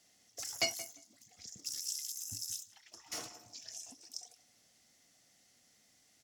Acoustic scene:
kitchen